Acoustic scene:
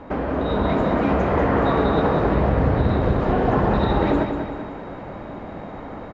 subway station